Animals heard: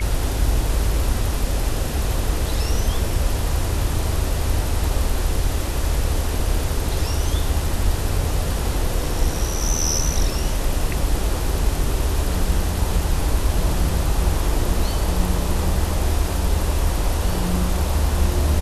American Goldfinch